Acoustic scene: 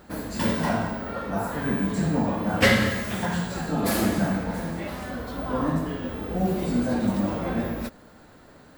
cafe